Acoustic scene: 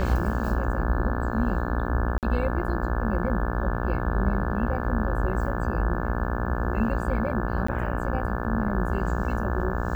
car